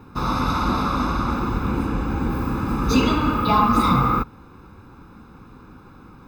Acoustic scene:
subway station